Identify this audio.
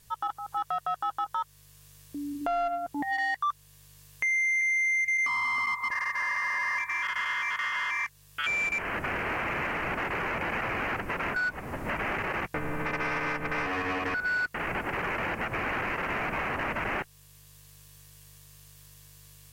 Fake dial-up modem sound (Tape recorded)
This is a **fake** dial-up modem sound. Rendered in SunVox.
communications, tape, cable, modem, telephony, telephone, tone, dtmf, dialing, signal, busy, vintage, phone, recording, dial